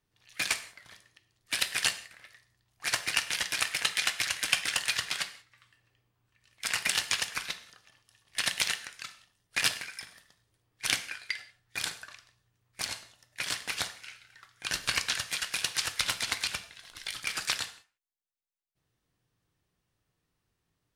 Martini Shaker
Sounds of liquid and ice being shaken in a metal cocktail shaker
liquid, shaking